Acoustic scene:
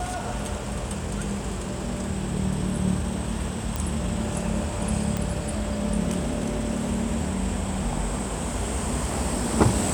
street